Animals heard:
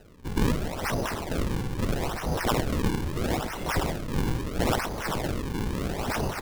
Hauxwell's Thrush, Little Tinamou, unidentified bird